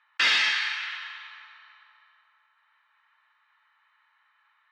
crash 2 hit 1
This was a hard hit on my trash can of a 14" cymbal.